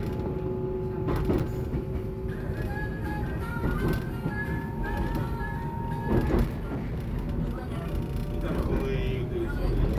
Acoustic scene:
subway